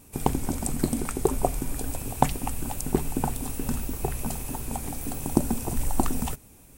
Boil-in-bag in the boiling (obviously :) water, and the gas stove hissing.
Recorded by Sony Xperia C5305.